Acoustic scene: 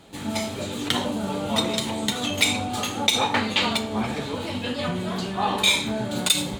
restaurant